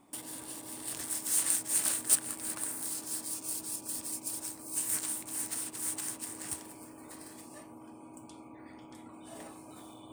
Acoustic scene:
kitchen